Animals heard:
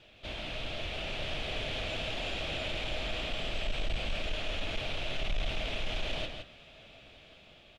Golden-crowned Kinglet